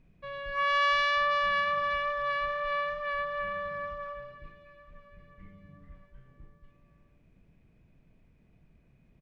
This sample was made by friend of mine, trumpet player Andrej, in one of our session.
blues, environmental-sounds-research, funky, improvised, jazz, nature, trumpet